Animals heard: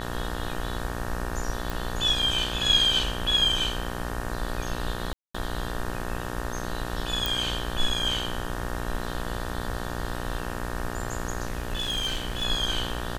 Black-capped Chickadee, Blue Jay